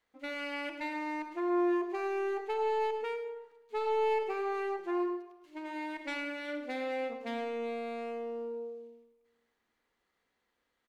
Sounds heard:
wind instrument and woodwind instrument, musical instrument, music